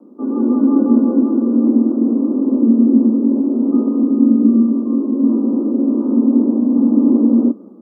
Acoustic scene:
car